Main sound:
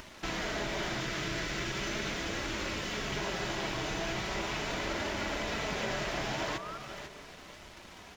fan